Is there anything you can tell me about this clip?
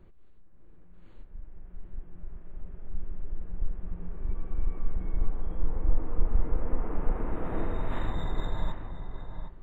Growling Build up, Key tone end
A gradual growling bea with a deep tone to a scattered high note ending.